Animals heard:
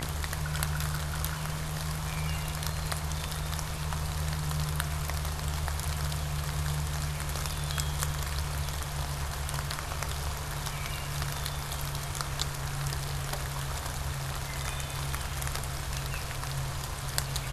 Black-capped Chickadee, Gray Catbird, Wood Thrush